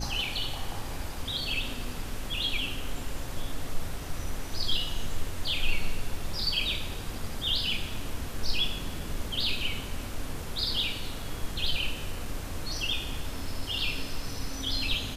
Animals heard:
Black-throated Green Warbler, Dark-eyed Junco, Eastern Wood pewee, Red-eyed Vireo, Yellow-bellied Sapsucker